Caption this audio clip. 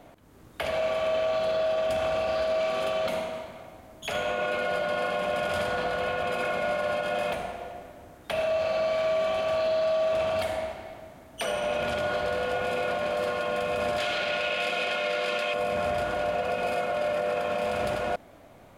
projector screen moving
An electronic projector-screen being expanded and contracted in a classroom at UPF Communication Campus in Barcelona.
automation, campus-upf, electronic, mechanical, projector, robot, screen, UPF-CS14